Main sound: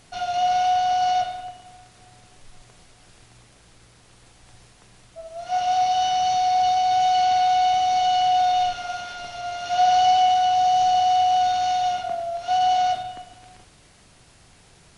bell